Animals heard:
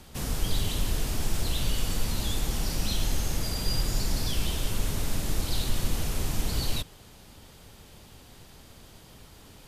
Black-throated Green Warbler, Red-eyed Vireo